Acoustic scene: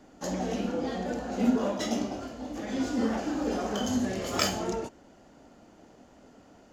restaurant